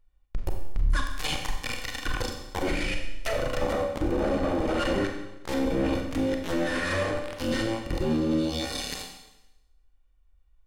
Messy Distrortion/gated/voice
voice, dist